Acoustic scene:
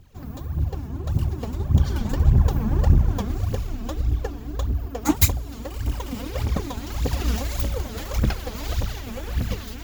bus